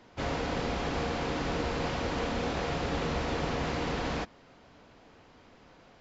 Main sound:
fan